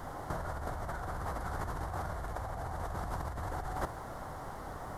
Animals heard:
American Crow